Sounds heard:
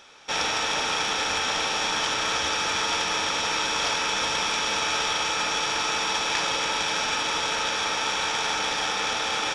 idling, engine